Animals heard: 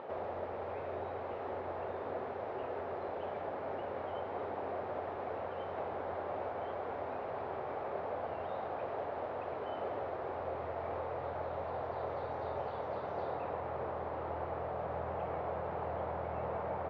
Gray Catbird, Ovenbird, unidentified bird